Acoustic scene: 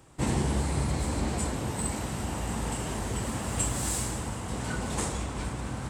street